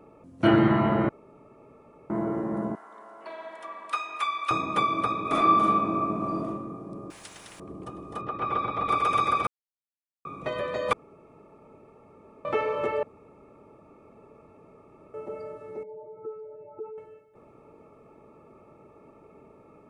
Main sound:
piano